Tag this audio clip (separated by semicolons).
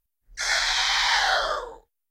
creature; beast; monstrous; roar; lizard; monster; growl; animal